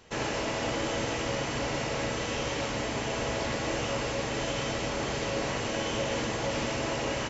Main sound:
fan